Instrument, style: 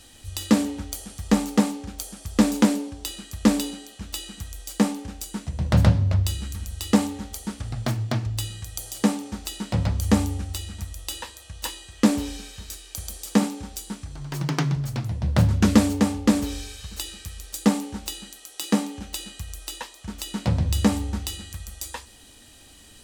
drum kit, latin